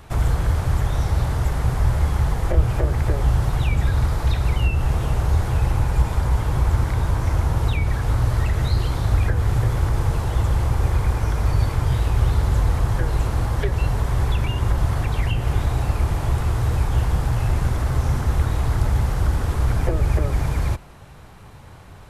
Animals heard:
American Robin, Gray Catbird